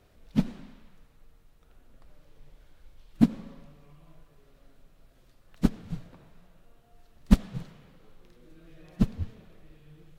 Swishes with the wooded pole.